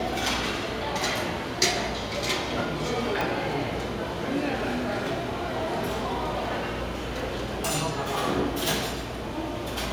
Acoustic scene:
restaurant